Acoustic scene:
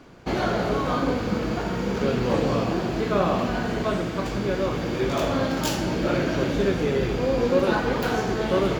cafe